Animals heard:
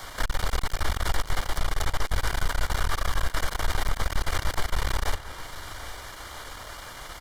American Crow